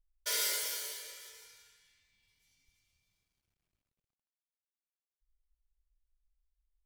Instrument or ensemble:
hi-hat cymbal